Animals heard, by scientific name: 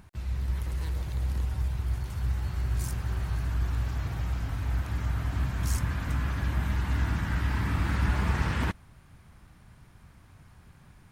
Chorthippus brunneus